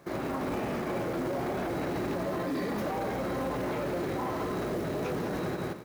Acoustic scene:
subway